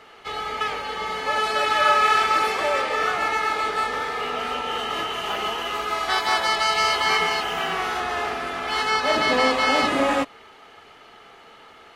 huelga banco de chile 03 - recorrido de la marcha y la medallita
vuvuzelas in crecendo
se propone el recorrido de la marcha
termina con la medallita por chico trujillo
ahumada, banco